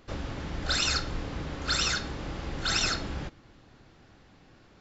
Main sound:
slide rail